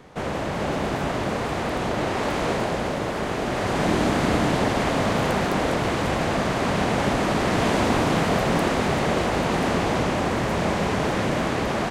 20091129.wind.pines
Strong wind (a gale, actually) passing through the leaves of a pine tree, and occasional raindrops. The tough leaves of this montane Pine species (Pinus pinaster) make a nearly solid noise, quite wild... Different of the soft murmur I most often record at warm sites by the sea (umbrella pines). This was registered near Puerto (Pass) del Boyar (Grazalema, S Spain) using a pair of Shure WL183 - with DIY windscreens - a Fel preamp and an Edirol R09 recorder
storm, tree, spain, pine, forest, wind, nature, field-recording